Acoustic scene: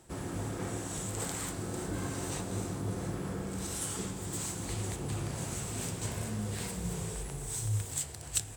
elevator